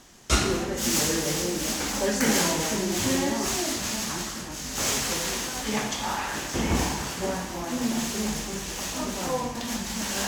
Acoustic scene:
crowded indoor